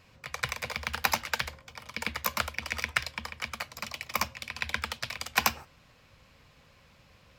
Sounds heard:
keyboard typing